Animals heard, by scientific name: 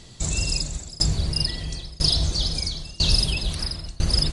Gryllus veletis